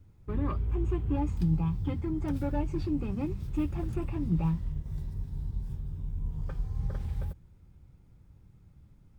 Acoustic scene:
car